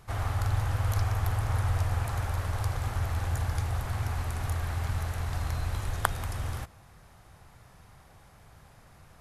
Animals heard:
Black-capped Chickadee